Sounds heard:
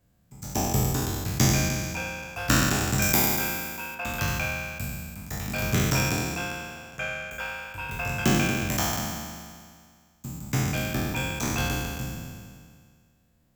keyboard typing, phone ringing